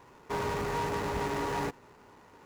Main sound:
fan